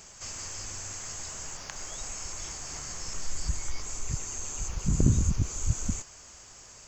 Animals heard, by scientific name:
Cicadatra atra